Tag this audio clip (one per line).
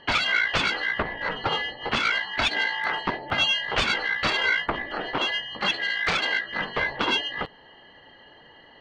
bell
ding
processed
ring
spring